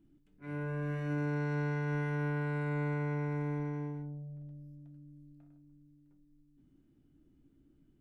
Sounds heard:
bowed string instrument, musical instrument, music